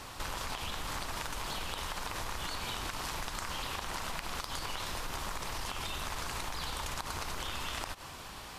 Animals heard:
Red-eyed Vireo